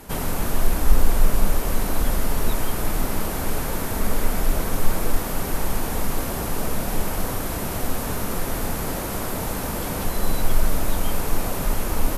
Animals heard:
White-crowned Sparrow